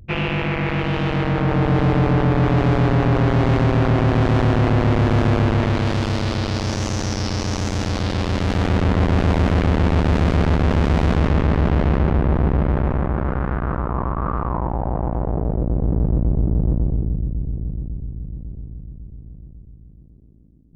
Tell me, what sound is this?
A drone sound i created using a DSI Mopho, recorded in Logic.